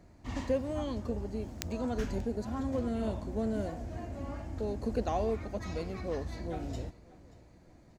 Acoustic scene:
restaurant